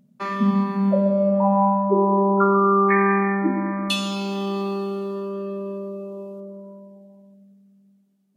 piano sequence
piano processed samples remix
transformation, piano, pluck